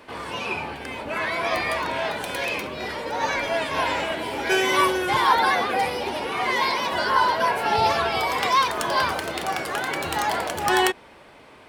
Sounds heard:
crowd, human group actions